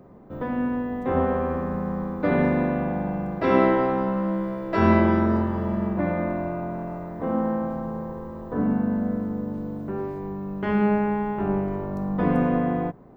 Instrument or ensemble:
solo piano